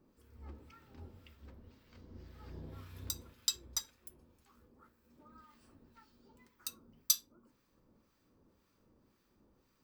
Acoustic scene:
kitchen